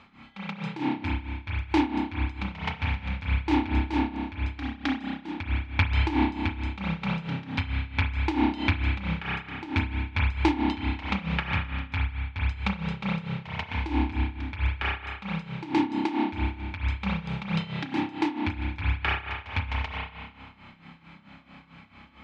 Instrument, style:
drum kit, afrocuban